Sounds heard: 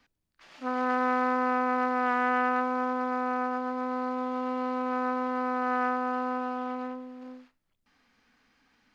trumpet, brass instrument, musical instrument, music